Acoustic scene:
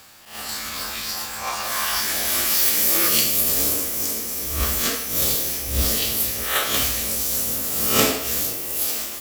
restroom